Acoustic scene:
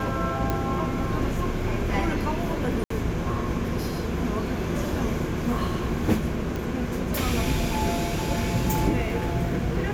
subway